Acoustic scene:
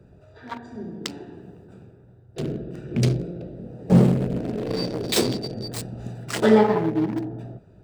elevator